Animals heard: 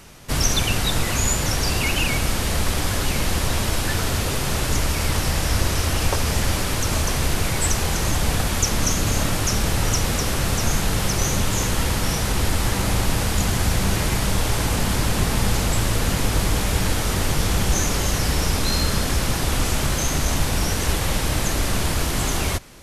Buff-throated Saltator, Rufous-tailed Hummingbird, Yellow-crowned Euphonia